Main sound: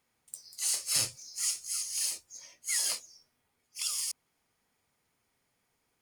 sniff